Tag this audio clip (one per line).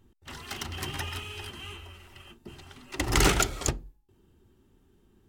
cassette
eject
recorder
tape
video
videocassette
videorecorder